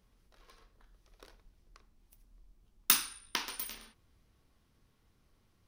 dropping a quarter on wooden floor
currency, metal, change